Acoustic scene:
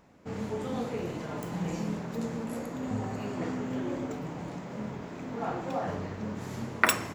restaurant